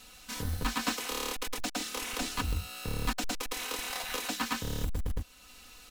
Glitch Drums 004
Drums, Glitch, Loop, Sample